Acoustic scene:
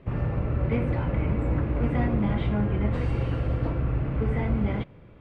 subway